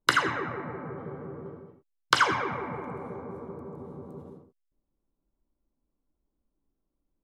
Ben Burtt style retro laser gun blast made from hitting a long fence wire. This recording is unprocessed so you can shape it how you want.
gun, retro, sci-fi, sound-effect